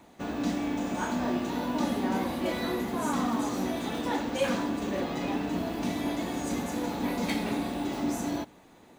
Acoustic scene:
cafe